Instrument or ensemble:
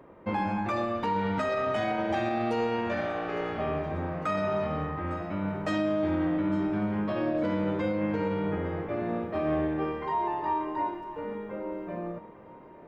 solo piano